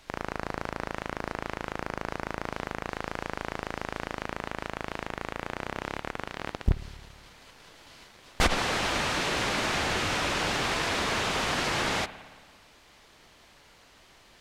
Electro-magnetic interference from the Colorino Talking Color Identifier and Light Probe when held near the internal Ferrite antenna on the back right of a 13-year-old boombox near the bottom of the AM broadcast band. You first hear the device inactive being brought near the radio with a bit of computer EMI in the background. This gives a low buzz of stacato clicks. At about 00:08 I remove one of the tripple-A batteries and the pulse-train quickens, rising in pitch briefly, then diesels out to a few clicks and you hear a thump. At 00:10 the battery is reconnected and you hear the white noise that means the device is in standby, which usually happens if you've just used it or inserted the batteries.